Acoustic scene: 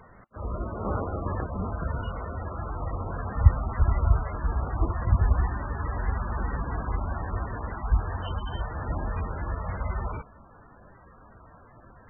park